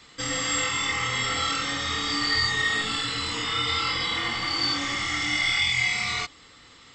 Still random frequency transformed with plugins. This time it's a saw waveform moduled by a sine LFO. Add a little of this and a little of that. Make me thing at a the sound of the rain on a strange planet!
aliens, ambience, artificial, computer, design, digital, electronics, fantasy, FX, machine, noise, robot, science-fiction, sci-fi, space, weird